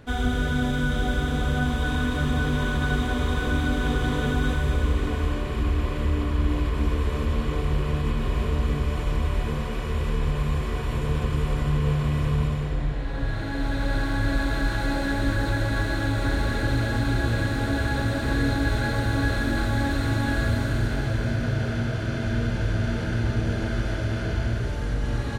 Dark Sahara - Dark Thriller Sci-fi Myst Horror Fantasy Atmo Mood Cinematic